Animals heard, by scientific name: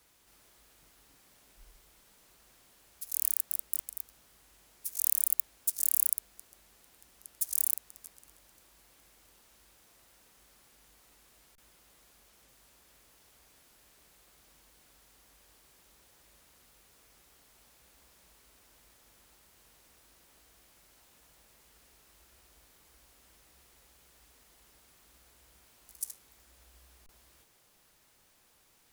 Omocestus petraeus